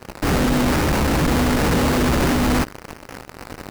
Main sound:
slide rail